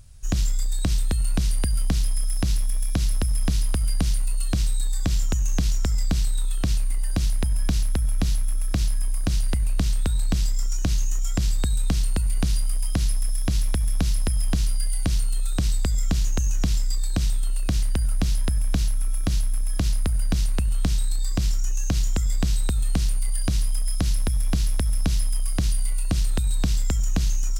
Random Techno Beat
I, made, Random, sampling, song